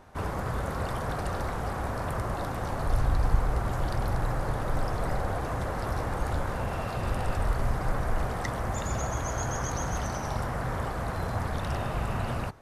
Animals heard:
Downy Woodpecker